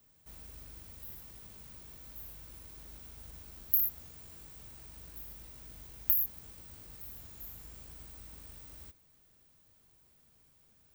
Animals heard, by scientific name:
Isophya rhodopensis